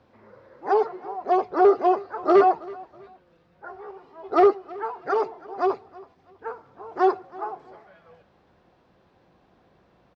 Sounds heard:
dog, domestic animals and pets, animal